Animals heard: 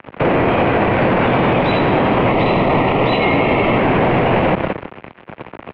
American Robin